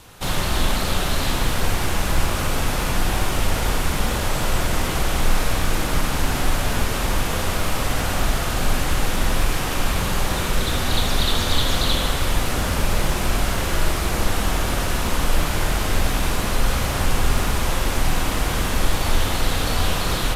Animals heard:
Blackburnian Warbler, Ovenbird